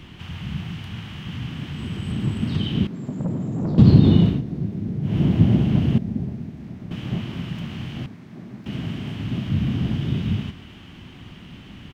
Thunder and rain in a valley in germany hesse mai 2018
Silent ambiance with bird calls rolling thunder and upcoming rainfall.
Also raintrops from trees and a nearby house and a short time with a cat meow.
A steam is some meters in the back.
Recorded with the mixpre-3 from Sound Devices and the Sennheiser MKH 8020 stereo pair in a special ortf setup.
Very natural an warm sound.